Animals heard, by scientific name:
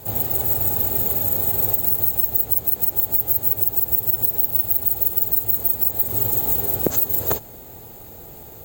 Sepiana sepium